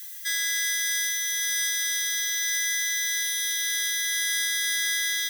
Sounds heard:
harmonica, musical instrument, music